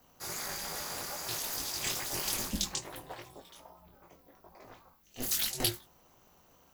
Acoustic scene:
restroom